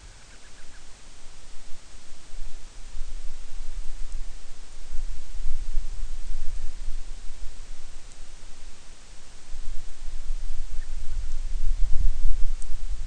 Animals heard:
Band-rumped Storm-Petrel